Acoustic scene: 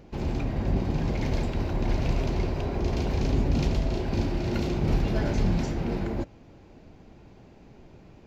bus